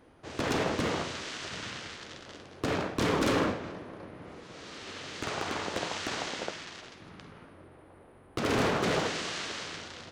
Due to the Corvid-19 pandemic all organised firework displays were cancelled to prevent large gatherings of people. Many private individuals held their own firework displays.
This recording was made with a DIY SASS microphone consisting of 2 x 4 EM-172 microphones.